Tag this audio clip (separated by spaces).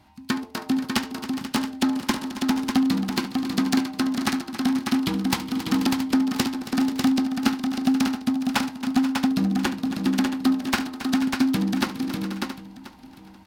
tumbao salsa percussion congas latin beat quinto hand conga drum